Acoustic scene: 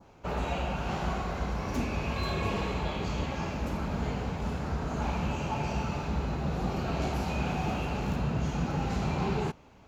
subway station